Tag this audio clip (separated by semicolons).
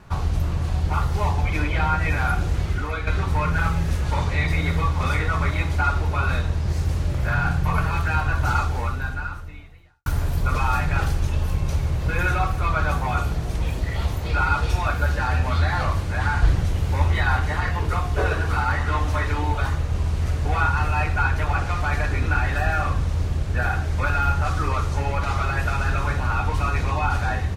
radio; contruction